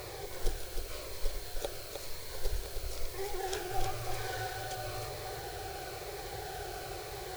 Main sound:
mosquito